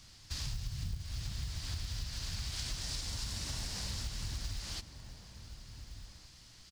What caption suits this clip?
Seaside Mono
Raw recording of the seaside. Edited with Audacity.
Beach, Field-Recording, Sea, Waves, Water, Seaside, Ocean